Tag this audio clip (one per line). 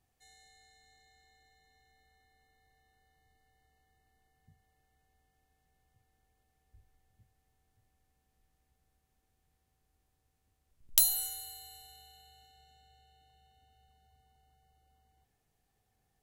musical
triangle
punch